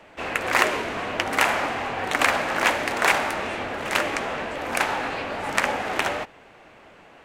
11 setembre 2021 in inde independencia 1